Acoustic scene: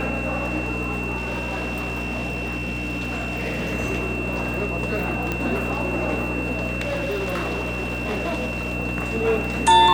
subway station